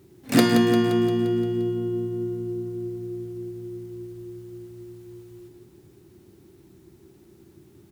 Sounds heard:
acoustic guitar, strum, guitar, plucked string instrument, musical instrument, music